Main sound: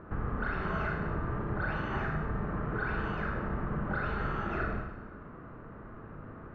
slide rail